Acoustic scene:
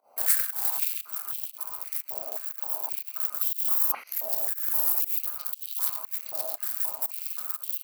restroom